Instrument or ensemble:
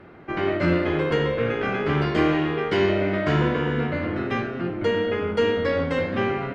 solo piano